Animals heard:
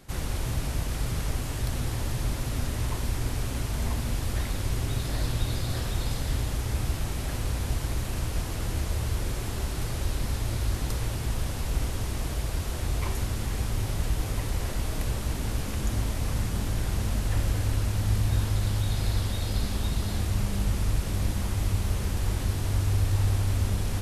Common Yellowthroat